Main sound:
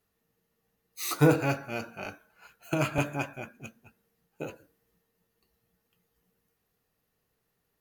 laughter